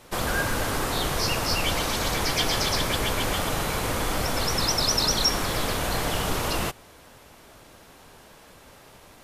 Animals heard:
Fox Sparrow, MacGillivray's Warbler, Mountain Quail, Steller's Jay, Western Tanager